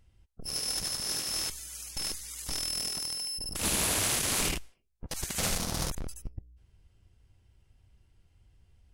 You take a game that you can put in standby (ie Golden Sun) and remove the cartridge then take it out of standby.